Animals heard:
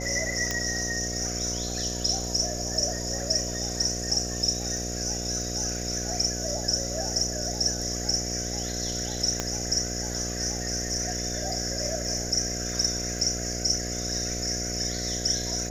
Black-faced Antthrush, Black-fronted Nunbird, Black-tailed Trogon, Dusky-capped Greenlet, Plumbeous Pigeon, Wing-barred Piprites, Yellow-margined Flycatcher, unidentified bird